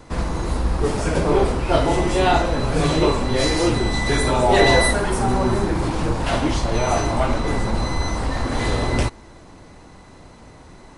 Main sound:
speech